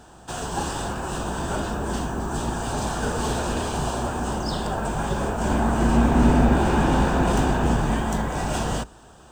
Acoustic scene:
residential area